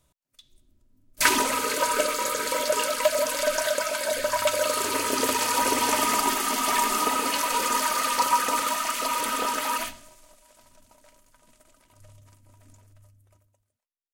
20190102 Spraying Water into the Toilet 05
Spraying Water into the Toilet
toilet, water